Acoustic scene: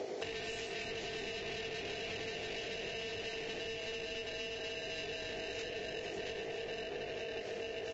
car